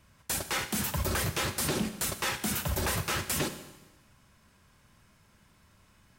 Electro Drums mixed up with some flange wave.